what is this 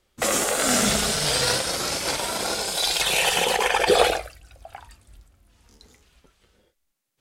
Balloon-Deflate-01-Bubbles
Balloon deflating and submerging in water. Recorded with Zoom H4
balloon, bubbles, deflate